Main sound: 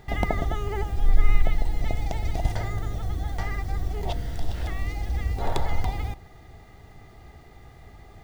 mosquito